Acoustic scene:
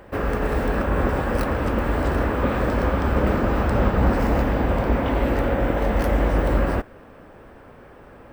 residential area